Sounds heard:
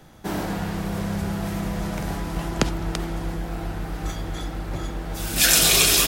cutlery dishes, microwave, running water